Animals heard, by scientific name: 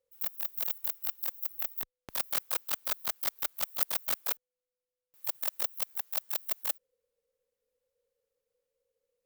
Rhacocleis baccettii